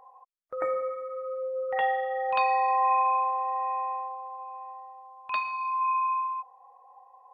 Meditation Bowls
Meditation bowl sound for calmness and spirituality